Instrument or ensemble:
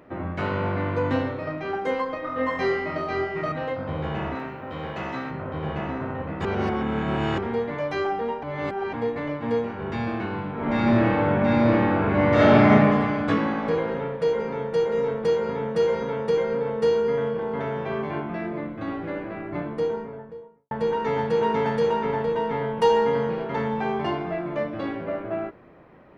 solo piano